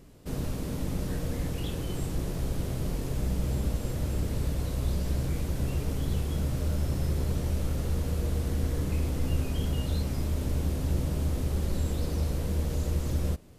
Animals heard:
Black-throated Green Warbler, Golden-crowned Kinglet, Magnolia Warbler, Swainson's Thrush, White-throated Sparrow